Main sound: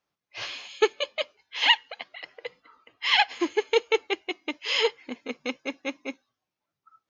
laughter